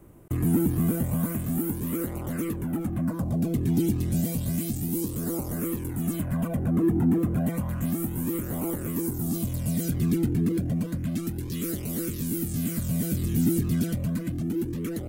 The bass for one of my other files. Raw, with no reverb.
arp, trance, bass